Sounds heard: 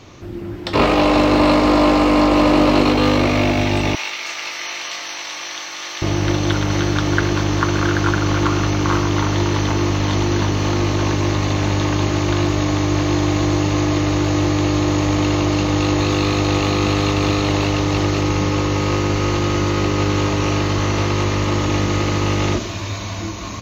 coffee machine